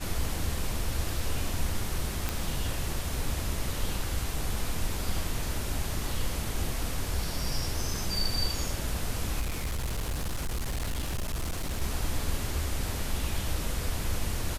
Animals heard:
Black-throated Green Warbler, Red-eyed Vireo